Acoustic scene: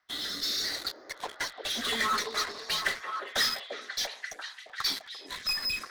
elevator